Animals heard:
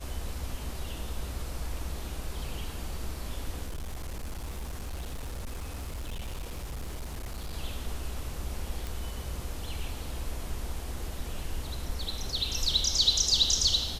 Hermit Thrush, Ovenbird, Red-eyed Vireo